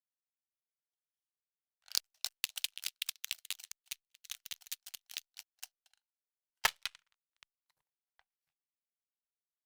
Cachos y dados
The sounds of dices in a leather cup
cacho, dices